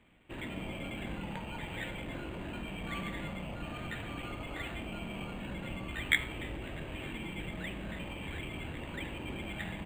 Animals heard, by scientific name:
Leptodactylus fuscus, Physalaemus albonotatus, Pithecopus azureus